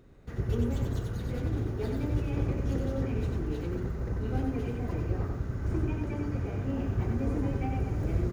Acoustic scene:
subway